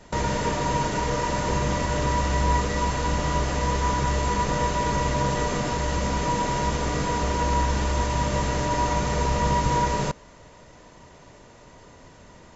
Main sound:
fan